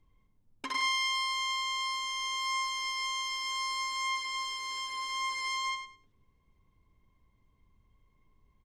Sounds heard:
bowed string instrument, musical instrument, music